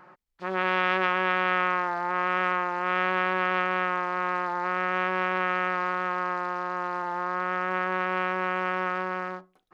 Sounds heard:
trumpet, brass instrument, musical instrument, music